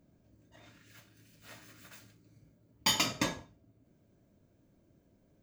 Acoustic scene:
kitchen